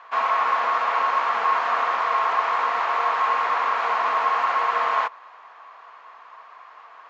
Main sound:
fan